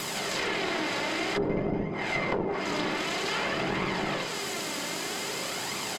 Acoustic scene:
kitchen